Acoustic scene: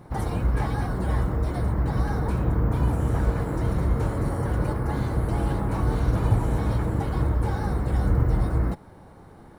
car